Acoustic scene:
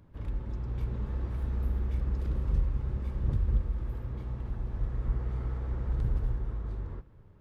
car